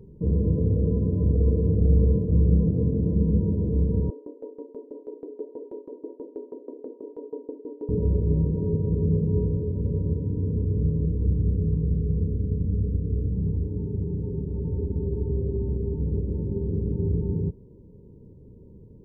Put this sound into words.
Horror ambient created to bring an empty and scary feeling to a project. Created with a synthesizer, recorded with MagiX studio, edited with MagiX studio and audacity. Enjoy!